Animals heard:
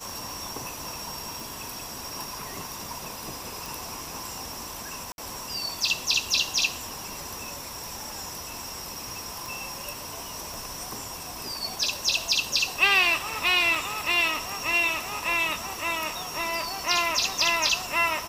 Cinnamon Bracken-Warbler, Silvery-cheeked Hornbill